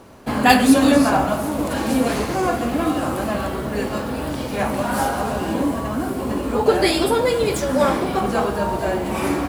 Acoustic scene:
cafe